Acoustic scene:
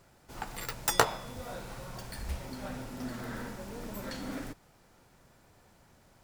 restaurant